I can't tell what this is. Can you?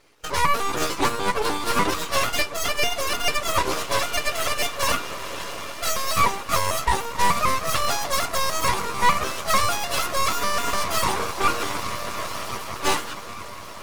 Harmonica Jammin
Date: 29/9/2017
Location: Hamilton, New Zealand
Played this piece with a Marine Band Hohner in the key of C.
This was recorded using Audacity with MacBook Pro's built-in microphone.
I used Audacity's Noise reduction feature to drown out the noise in the
background.